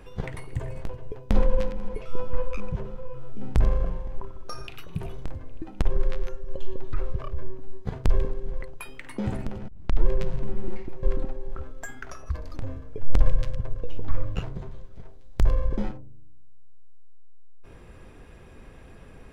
doggy glitch45
lowercase minimalism quiet sounds
lowercase, quiet, minimalism